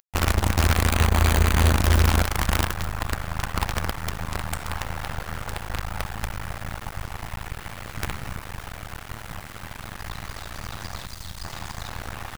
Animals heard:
Ovenbird